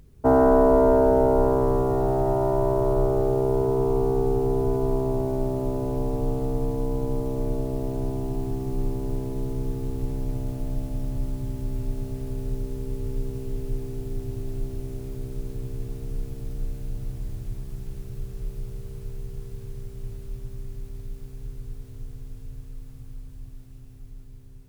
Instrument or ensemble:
grand piano